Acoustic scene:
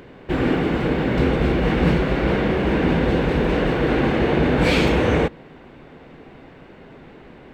subway